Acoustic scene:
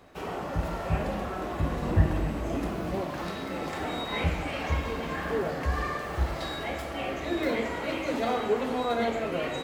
subway station